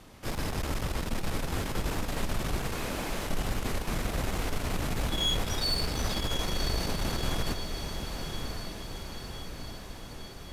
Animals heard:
Black-throated Blue Warbler, Hermit Thrush, Pine Warbler